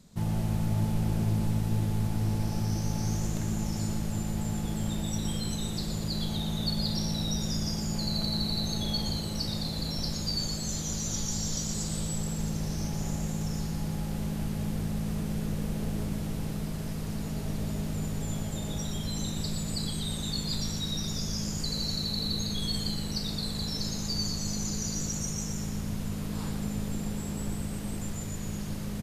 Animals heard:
Blackburnian Warbler, Golden-crowned Kinglet, Northern Parula, Winter Wren